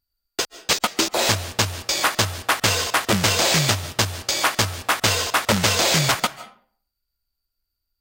Random Drums 1
8bit, nanoloop, drumloops, glitch, videogame, chiptunes, gameboy, cheap